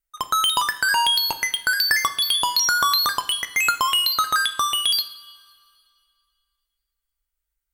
SciFi, Beeping Technology 03
SciFi, Beeping Technology
This sound can for example be used for robots - you name it!
sci-fi, computer, droid, android, beeping, robotics, electronics, robot, data, information, tech, technology, high-tech, beep, robotic